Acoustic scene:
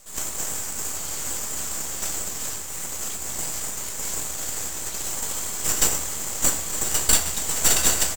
kitchen